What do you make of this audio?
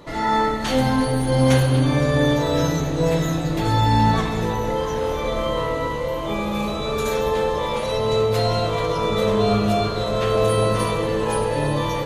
The Sound of the Millennium Clock in the National Museum of Scotland, Edinburgh.
Recorded on a Sharp Mini disc recorder and an Audio Technica ART25 Stereo Mic